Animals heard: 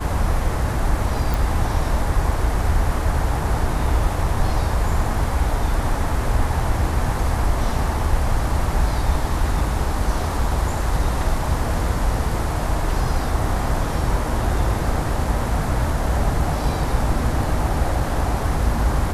Gray Catbird